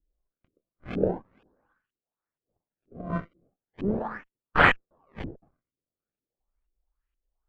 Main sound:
sneeze